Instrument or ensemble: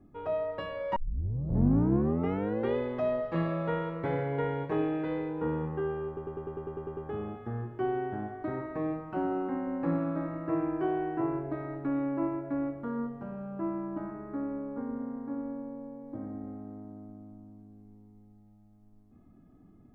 solo piano